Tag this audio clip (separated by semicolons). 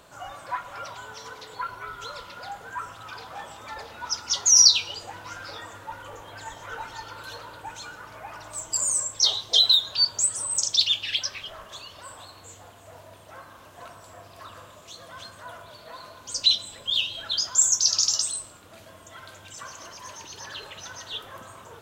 rural; barkings; nature; countryside; ambiance; field-recording; village; farm; autumn; birds